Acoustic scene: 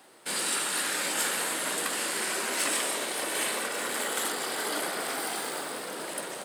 residential area